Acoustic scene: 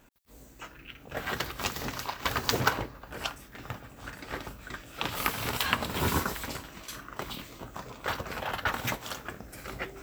kitchen